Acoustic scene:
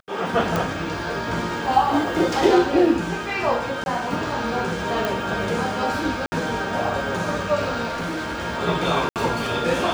cafe